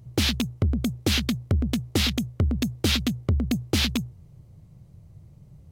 TR-606 (Modified) - Series 2 - Beat 08
Beats recorded from my modified Roland TR-606 analog drummachine